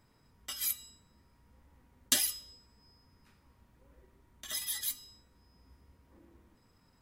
Knife Sharpening
Recorded in home studio with Focusrite CM25. Sounds made using two knives.
blade, knife, metal, sharpening, steel, swing